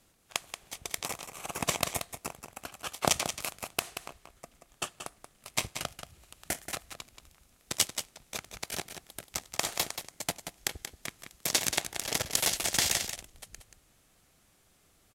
A stereo recording of lighting a fire with a modern version of a flint and steel. After about 41s the kindling fires up and the previously unsuccessful particles fizzle vigorously. Rode NT-4 > FEL battery pre-amp > Zoom H2 line in.
fire, firesteel, fizzle, flint, pyro, sparks, stereo